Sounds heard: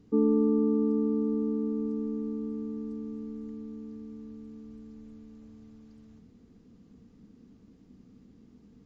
mallet percussion, percussion, musical instrument, music